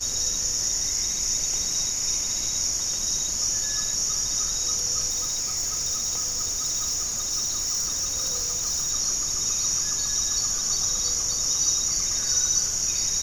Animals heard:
Cinereous Tinamou, Gray-fronted Dove, Great Antshrike, Hauxwell's Thrush, Plumbeous Antbird, unidentified bird